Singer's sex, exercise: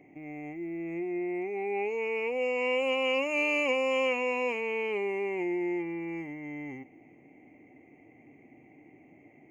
male, scales